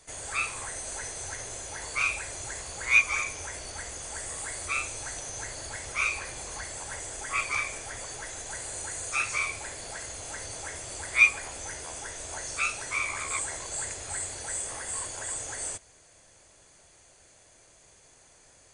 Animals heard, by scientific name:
Boana albomarginata, Leptodactylus notoaktites